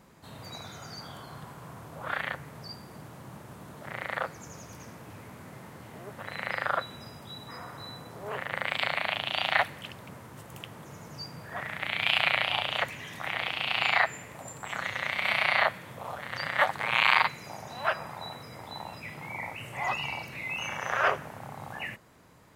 frogs and birds
I wanted to have some clean closeup recordings of frogs. this is not so easy to do in a city. but I think this recording is ok.
binaural-recording, bird, field-recording, frog, meditation, nature, outdoor, relax, spring